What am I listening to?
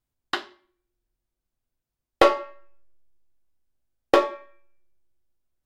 Rimshot on a repinique (samba drum).
Recording hardware: Apogee One, built-in microphone
Recording software: Audacity